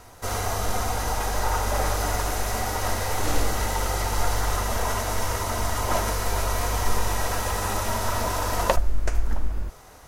INT TOILET FLUSH X3
Recorded in office wc. 3 little different sound devices in one room. in stereo )
flush, toilet